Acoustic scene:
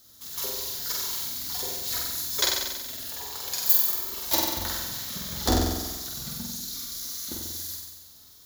kitchen